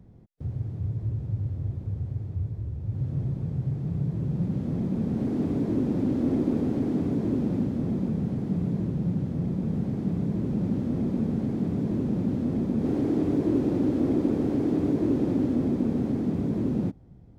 wind synth high altitude drone bird flying
drone, synth, wind, altitude, high, flying, bird